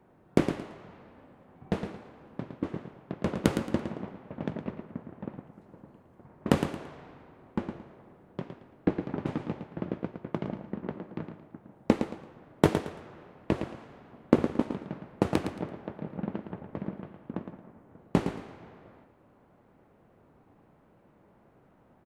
Salute fireworks on 9-th may
9-th, firework, fireworks, may, salut, salute